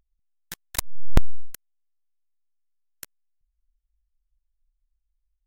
created by importing raw data into sony sound forge and then re-exporting as an audio file.
harsh, glitches